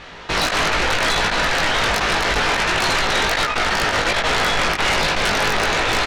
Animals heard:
Iiwi